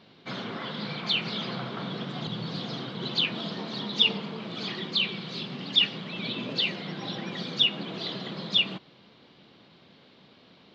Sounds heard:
chirp and tweet, bird vocalization and bird call and bird song, bird, wild animals, animal